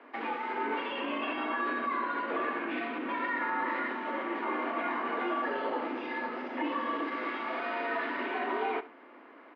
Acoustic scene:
restaurant